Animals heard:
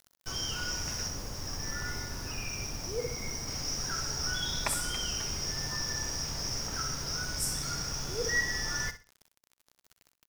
Amazonian Motmot, Black-faced Antthrush, Hauxwell's Thrush, Ringed Antpipit, White-throated Toucan